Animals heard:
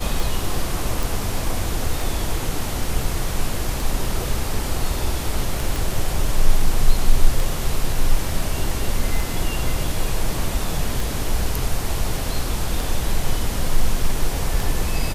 Hermit Thrush